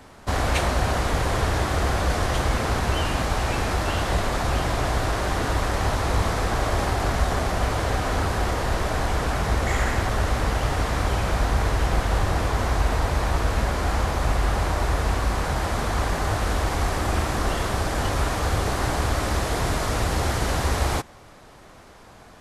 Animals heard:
American Robin, Red-bellied Woodpecker, unidentified bird